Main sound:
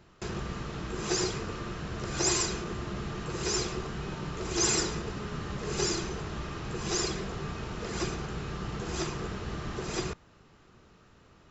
slide rail